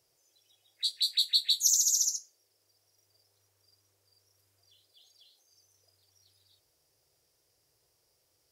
Wild sound of a chickadee with other birds and crickets in the background.
crickets, bird, field-recording, birds